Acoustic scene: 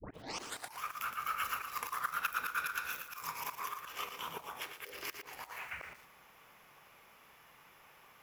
restroom